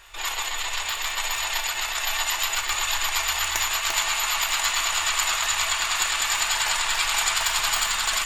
Disc Aluminum, 3 in, On Glass Table Clip1
Spinning 3 inch diameter x 1/8 inch thick aluminum disc on a glass table. Recorded in mono with an Edirol R44 recorder and a Shure SM81 microphone.
table, glass, roll, metal